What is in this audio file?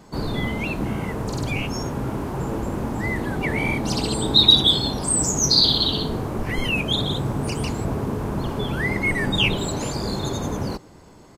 43 Urban Background Sound
I made a series of recordings of urban sounds from my open living room window between late July and early September 2014. These recordings were done at various times of the day.
I am using these as quiet background ambiance on a short play due to be performed in the near future. Recorded with a Roland R26.
Quiet-urban-background, summertime-urban-garden, urban-garden-ambiance